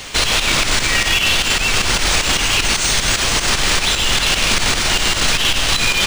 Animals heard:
Black-and-white Warbler, Brown Creeper, Eastern Wood pewee, Red-eyed Vireo, Wood Thrush